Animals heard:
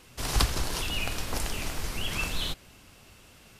Red-eyed Vireo, Scarlet Tanager